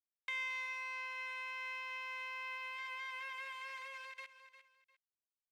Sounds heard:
wind instrument and woodwind instrument, musical instrument, music